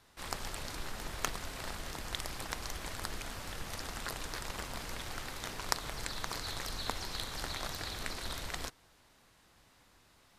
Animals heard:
Ovenbird